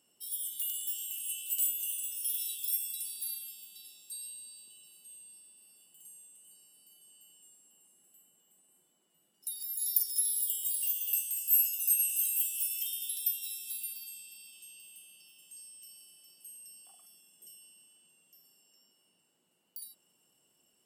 Key Chimes 07 High-Low-High
Close-mic of a chime bar made from various size house keys, strumming from high to low back to high pitch. This was recorded with high quality gear.
Schoeps CMC6/Mk4 > Langevin Dual Vocal Combo > Digi 003
airy, chimes, ethereal, fairy, jingle, keys, magic, metallic, sparkle, spell, ting, tinkle, tinkles